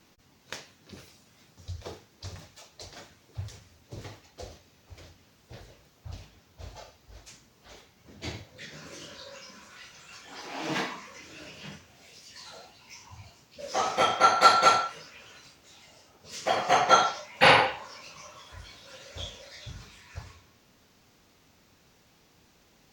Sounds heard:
cutlery dishes, footsteps, running water, wardrobe drawer open close